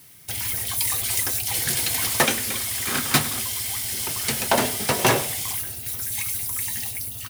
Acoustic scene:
kitchen